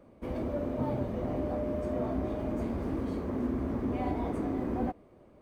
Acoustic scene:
subway